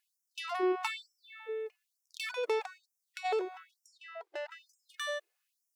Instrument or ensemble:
acoustic guitar